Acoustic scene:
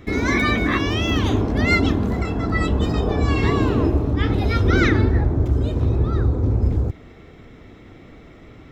residential area